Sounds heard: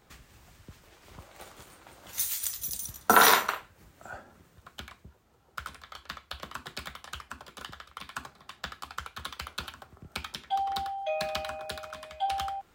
bell ringing, keyboard typing, keychain